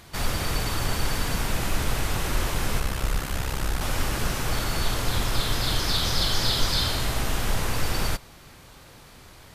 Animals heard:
Black-throated Green Warbler, Dark-eyed Junco, Ovenbird